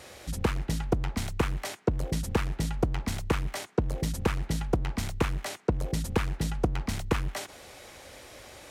19 summer full
126-bpm, drum-loop, loop, minimal-house, patterns, percussion, percussion-loop